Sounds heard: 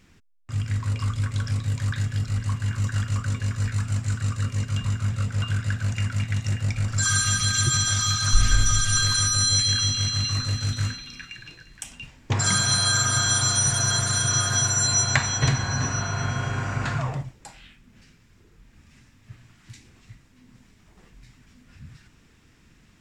coffee machine, phone ringing